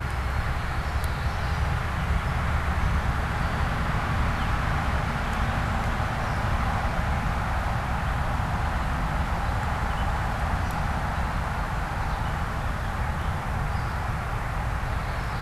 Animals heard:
Common Yellowthroat, Gray Catbird